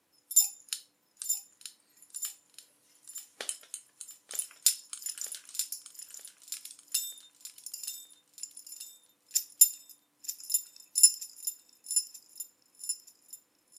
Dog Collar Jingling
Jingling a dog collar with a tag on it. Recorded on Razer Kraken Kitty and cleaned up in Audacity.
collar, dog, jingle, jingling, metal, tag